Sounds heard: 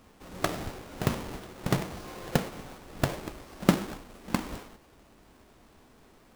walk and footsteps, siren, alarm